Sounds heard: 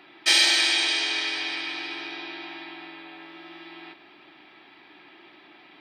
crash cymbal, cymbal, percussion, musical instrument, music